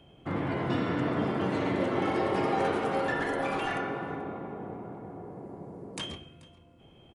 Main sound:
piano